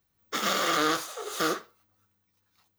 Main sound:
sniff